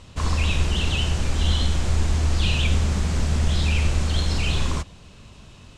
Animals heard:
Downy Woodpecker, Red-eyed Vireo